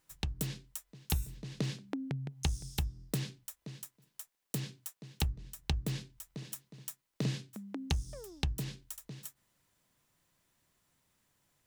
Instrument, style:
drum kit, rock